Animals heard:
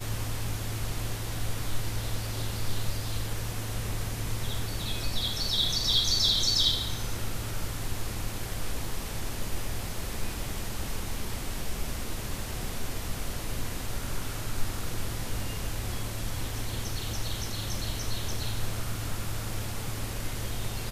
American Crow, Black-throated Green Warbler, Hermit Thrush, Ovenbird